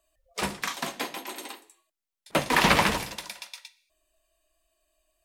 Glass Door Open/Close
This was made recording doors around my university. I used a ZoomH1 and edited in Audition.
metal, doors, push, handle-bar, glass-door